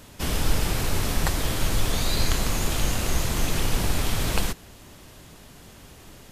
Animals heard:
Black-and-white Warbler, Hermit Thrush